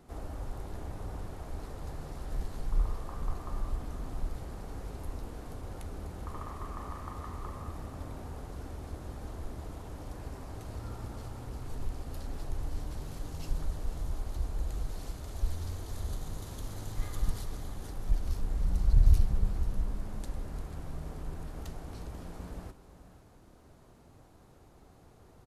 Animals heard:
Yellow-bellied Sapsucker